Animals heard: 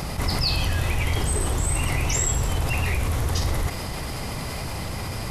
Gray Catbird